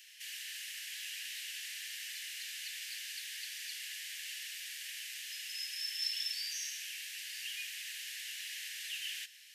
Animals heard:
Black-throated Green Warbler, Ovenbird, Red-eyed Vireo